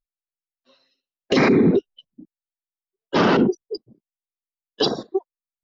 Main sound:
cough